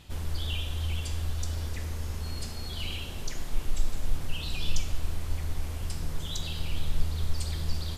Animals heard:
Black-throated Green Warbler, Ovenbird, Red-eyed Vireo